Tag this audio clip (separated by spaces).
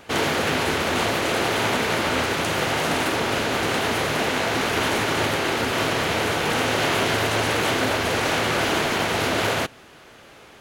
inside rain